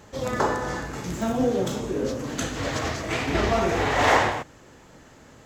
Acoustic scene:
cafe